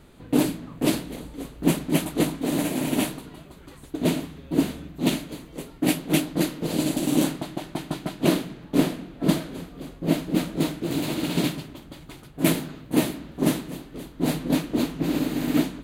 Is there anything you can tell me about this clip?
April 24 8pm Bergen, Norway. Boy's Marching Band through the city centre by the water. Sun has still not set. Fine mist of rain falling around us.